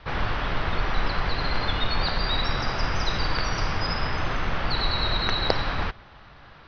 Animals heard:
Winter Wren